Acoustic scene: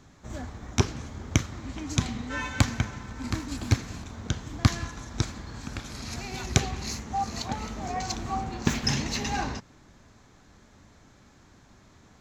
residential area